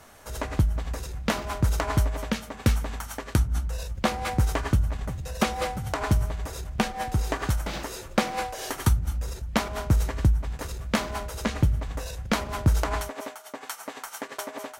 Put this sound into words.
Blame The Kush
I love kush...and beats that are at 87 BPM and sound like this!
87, beat, bitcrush, bpm, dnb, dub, electronic, good, hip, hop, kit, kush, rap, snickerdoodle